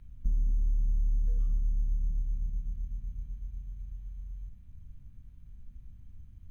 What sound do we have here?
Percussive sounds recorded by hitting with the hands a steel plate, part of the exhaust of a giant engine.
cinematic, dark, deep, gloomy, machine, mistery, movie, percussion, plate, steel, steeldrum